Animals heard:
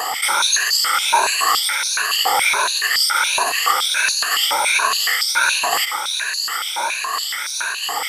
Chestnut-capped Brushfinch